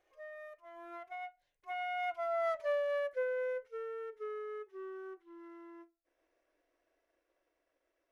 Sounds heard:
wind instrument and woodwind instrument, musical instrument, music